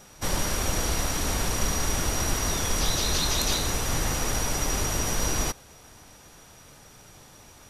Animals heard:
Cinnamon Bracken-Warbler